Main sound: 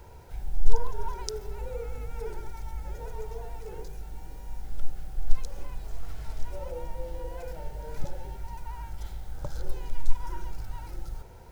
mosquito